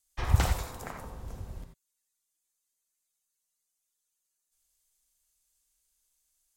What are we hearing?
recording of dropping a stone on a metal bar